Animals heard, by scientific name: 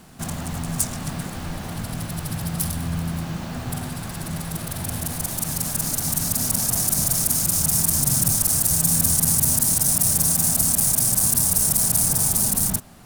Gomphocerippus rufus